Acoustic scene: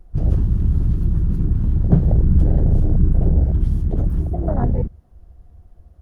bus